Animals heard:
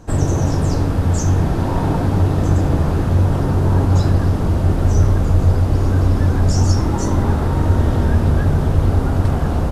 Rufous-capped Warbler